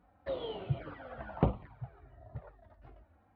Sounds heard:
footsteps, vacuum cleaner